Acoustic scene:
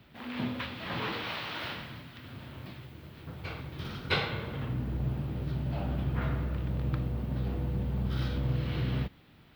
elevator